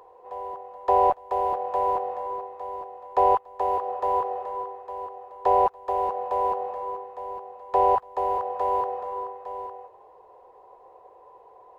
Short tune I made while messing around with music for podcasting. All made in ProTools.